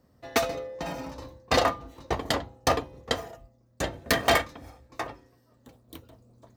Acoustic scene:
kitchen